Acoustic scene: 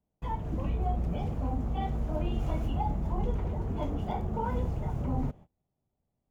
bus